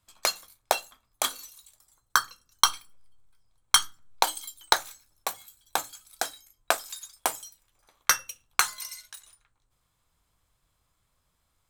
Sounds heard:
shatter, hammer, glass, tools